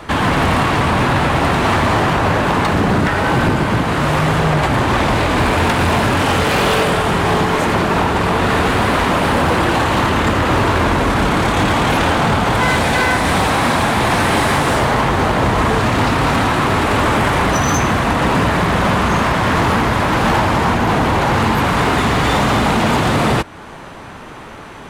Paris traffic
This is a field recording of one of biggest avenue in Paris